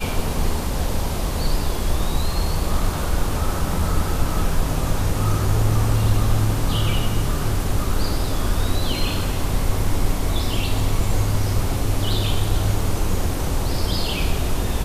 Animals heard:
American Crow, Eastern Wood pewee, Red-eyed Vireo